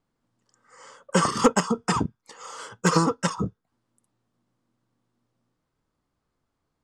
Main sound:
cough